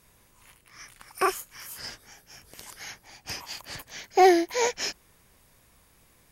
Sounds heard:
speech, human voice